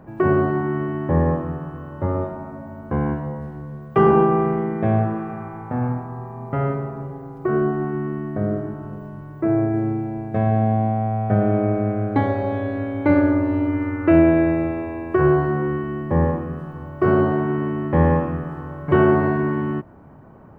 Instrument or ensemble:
solo piano